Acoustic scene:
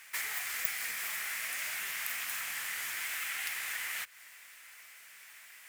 park